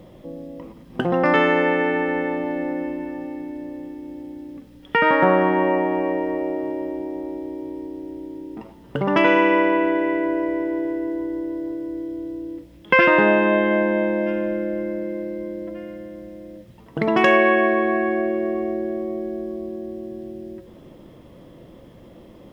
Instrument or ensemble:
electric guitar